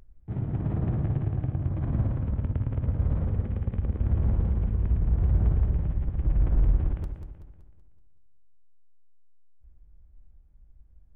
Waves of suspense 2
A loopable, rhythmic sound clip, meant to play in the background of a scene.